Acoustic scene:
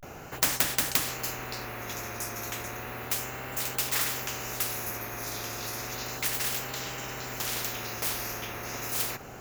kitchen